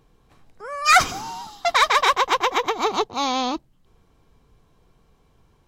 Witch laugh
Witch's laugh recorded on IPhone on January 2020. Just my voice being witchy.
creepy, evil, laugh, Witch